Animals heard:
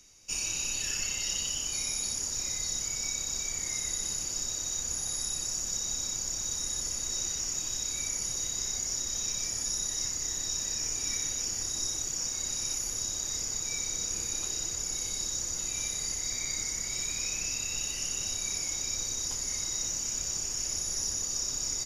Buff-throated Woodcreeper, Goeldi's Antbird, Hauxwell's Thrush, Spot-winged Antshrike, Striped Woodcreeper, Undulated Tinamou